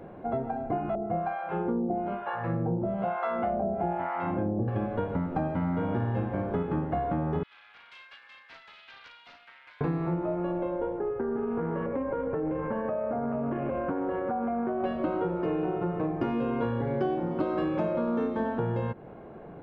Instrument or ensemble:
solo piano